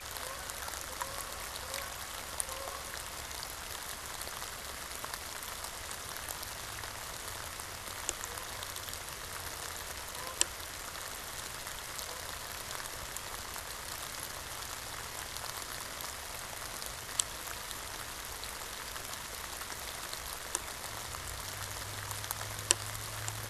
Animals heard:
Canada Goose